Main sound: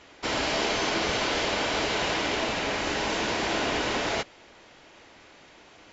fan